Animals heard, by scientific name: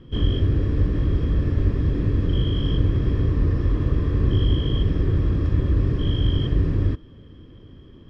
Oecanthus pellucens